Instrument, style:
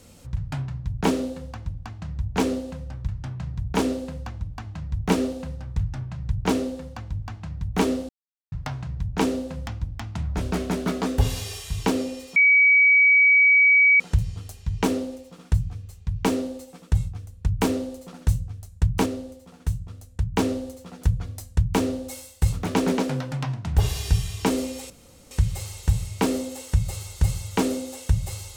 drum kit, rock